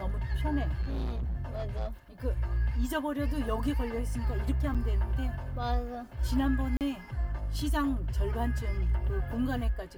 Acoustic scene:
car